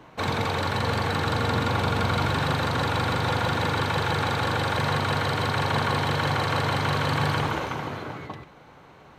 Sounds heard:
idling, engine starting, engine